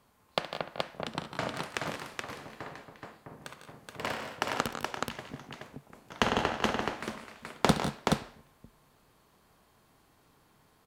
Creaking Wooden Floor
Wooden Creaking on some floor movement. Slow and faster. Best for horror scenes or ambient for a wooden ship.